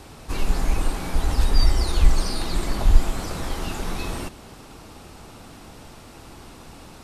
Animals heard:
Rufous-collared Sparrow